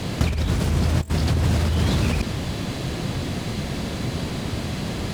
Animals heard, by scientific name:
Pholidoptera femorata